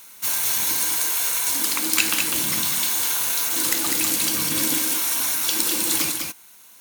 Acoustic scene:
restroom